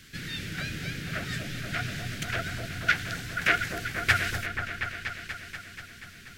Porth Oer sand squeaking underfoot
A field recording of sand squeaking underfoot at Porth Oer (Whistling Sands) beach on the Llyn peninsula North Wales. Zoom H2 front on-board mics.
sand, xy, field-recording, squeaking, walking, singing-sand, stereo, beach